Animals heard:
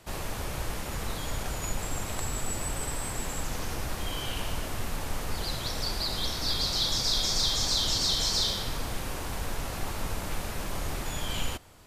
Blue Jay, Blue-headed Vireo, Common Yellowthroat, Golden-crowned Kinglet, Ovenbird